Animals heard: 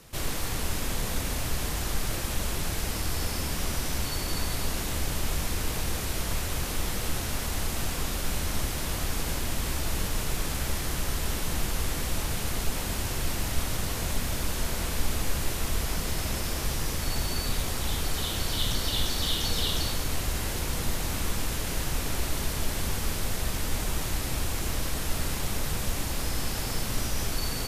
Black-throated Green Warbler, Ovenbird